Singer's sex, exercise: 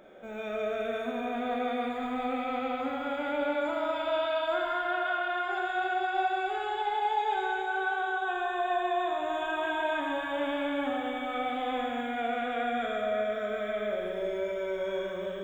male, scales